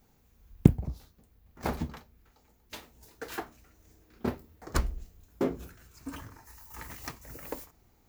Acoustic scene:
kitchen